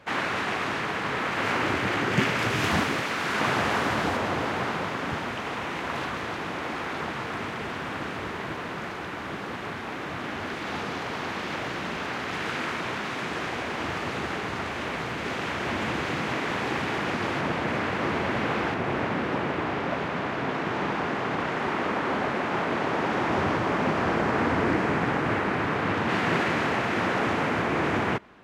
WATRWave small waves breaking at deadman's cove TK SASSMKH8020
A small inlet where waves come to a sandy beach and swirl around some rock formations.
Microphones: Sennheiser MKH 8020 in SASS
Recorder: Zaxcom Maxx
relaxing, shore, splash, ocean, nature, waves, water, beach, field-recording, sea, outside, slosh